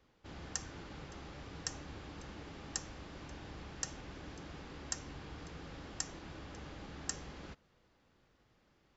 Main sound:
valve